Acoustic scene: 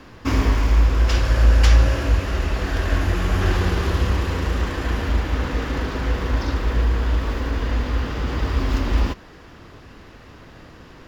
street